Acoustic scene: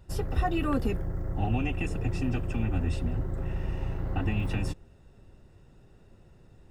car